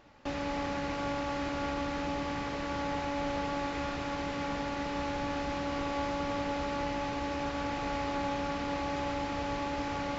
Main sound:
fan